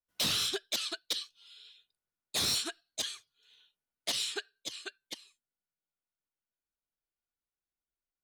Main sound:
cough